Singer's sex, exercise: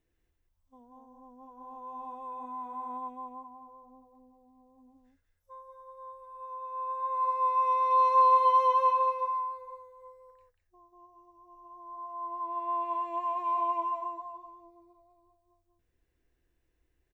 male, long tones